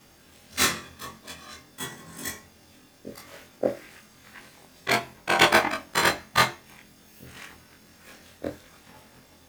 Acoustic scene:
kitchen